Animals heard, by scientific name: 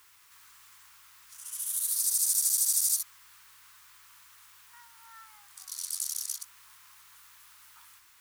Chorthippus biguttulus